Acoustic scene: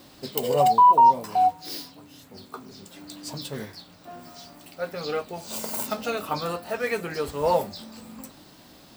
restaurant